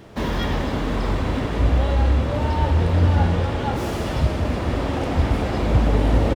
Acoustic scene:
residential area